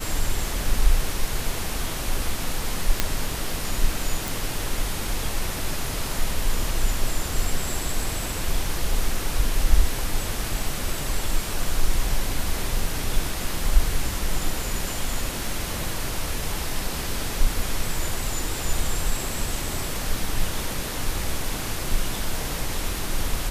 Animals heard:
Golden-crowned Kinglet, Western Tanager